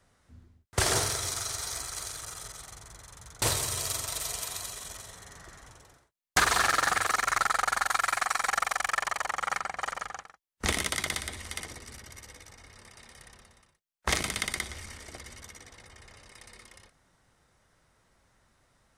Wire explosions / vibrations
Metal wire on old country fence twanged to produce these sounds, but some evidence of rural environment in b/ground.
Look for my half-speed version too.
bang, explosion, industrial, metal, sci-fi, twang, vibration, wire